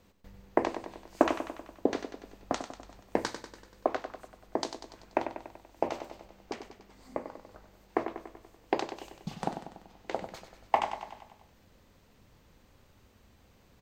Walking in heels
I put on my heels and I went for a walk.
Recorded from Huawei P40 Lite.
heels, shoes, sound, walking, woman